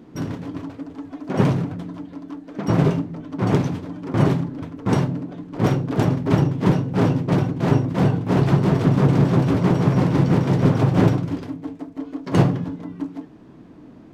Taiko drummers short performance
drummers, performance